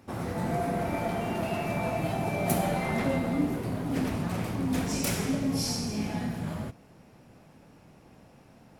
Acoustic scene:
subway station